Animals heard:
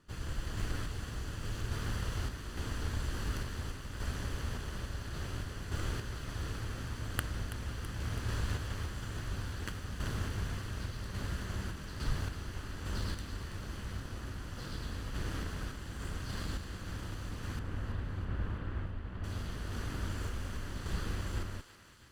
American Goldfinch, Cedar Waxwing